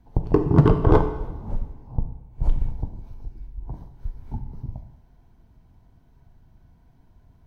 moving stuff around
noise, object, rummage